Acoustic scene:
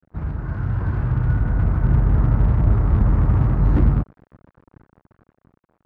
car